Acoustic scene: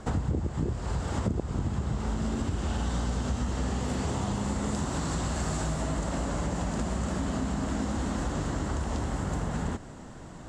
street